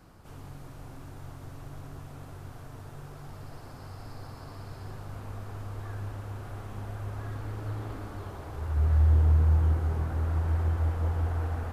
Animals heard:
Pine Warbler